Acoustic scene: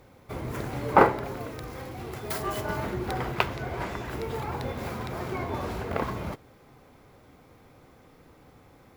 crowded indoor